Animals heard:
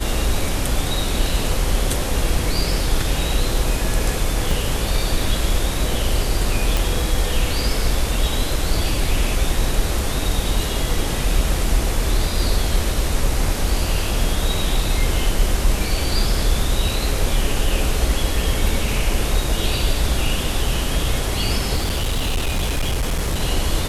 Eastern Wood-Pewee, unidentified bird